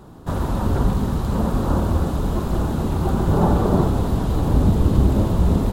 14May2008Closethunderclap02
This thunder sound was recorded on 14th of May, 2008, in Pécel,
just the neighbour city of the capital of Hungary, Budapest. It was
recorded by MP3 player.
thunderstorm, lightning, thunder, field-recording, storm, weather